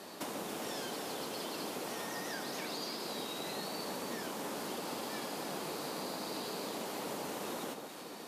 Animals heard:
Blue Jay, Chestnut-sided Warbler, Eastern Wood pewee, Pine Warbler, Veery